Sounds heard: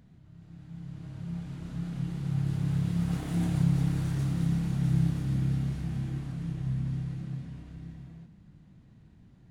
motorcycle, engine, motor vehicle (road), vehicle